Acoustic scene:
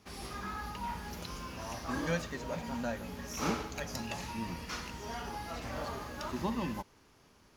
restaurant